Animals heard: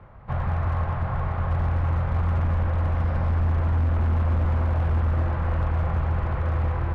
Gray Catbird